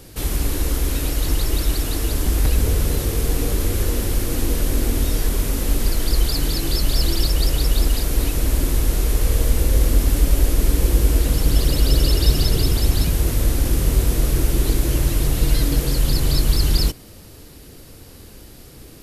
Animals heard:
Hawaii Amakihi